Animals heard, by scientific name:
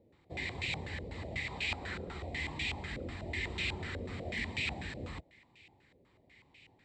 Tamasa tristigma